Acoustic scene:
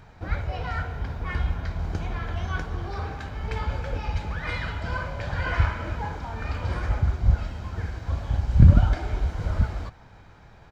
residential area